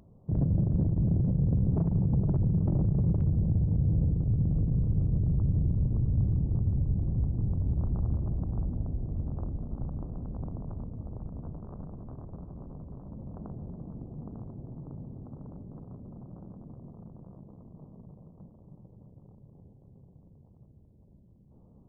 sound of earthquake, synthesized with some Cubase vst
earthquake, fx, stampede